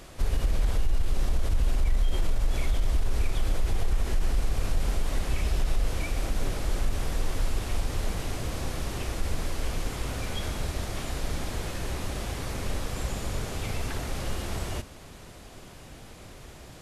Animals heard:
Gray Catbird